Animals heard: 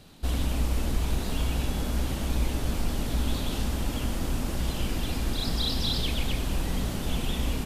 Mourning Warbler, Red-eyed Vireo